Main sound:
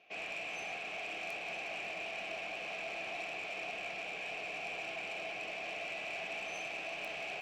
fan